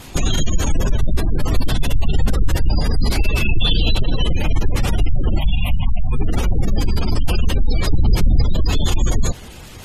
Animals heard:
Black-and-white Warbler, Black-throated Green Warbler, Hermit Thrush, Ovenbird, Red-eyed Vireo